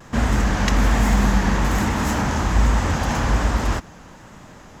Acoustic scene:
street